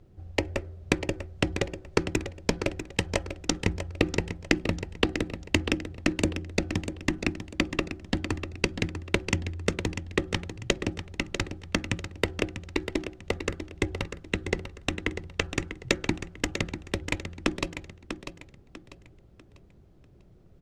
Pounding Side Tire
Hands hitting side of bike tire--like a horse running
spinning-wheel, bicycle, bike, whirr, pounding, horse-running, hand, fingers, spinning, rhythm, wheel